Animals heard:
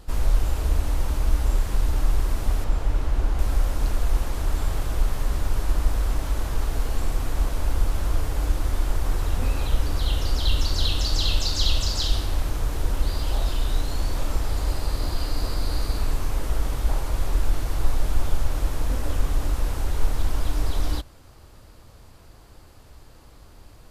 Eastern Wood pewee, Mourning Warbler, Ovenbird, Pine Warbler